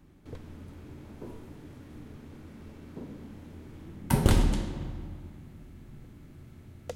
A recording of a heavy door closing at night.